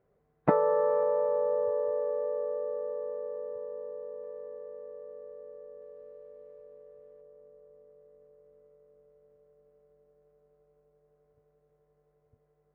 Finger plugged.
Gear used:
Washburn WR-150 Scalloped EMG-89 Bridge